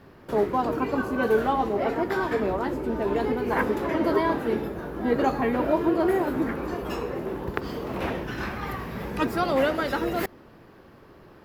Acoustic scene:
restaurant